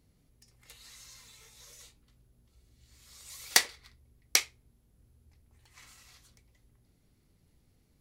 A few sounds made using a tape measure.
click, slide, snap, tape-measure